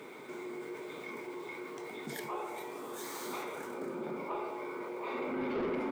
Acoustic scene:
subway